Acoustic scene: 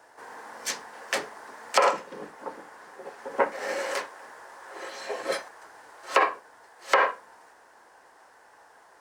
kitchen